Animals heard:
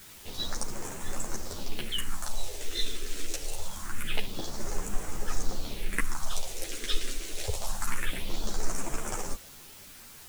Iiwi